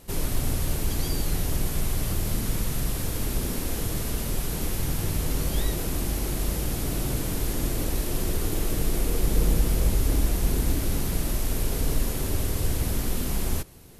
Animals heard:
Hawaii Amakihi